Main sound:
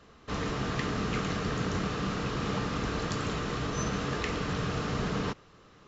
pump